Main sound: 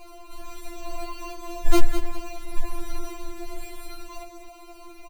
mosquito